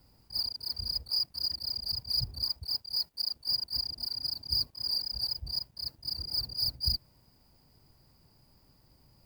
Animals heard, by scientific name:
Gryllus campestris